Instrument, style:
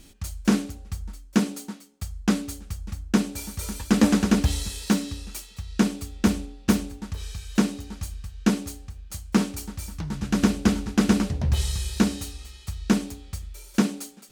drum kit, rock